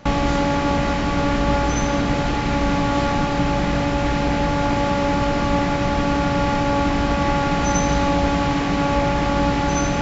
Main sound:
fan